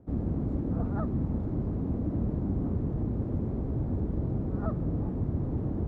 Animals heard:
Canada Goose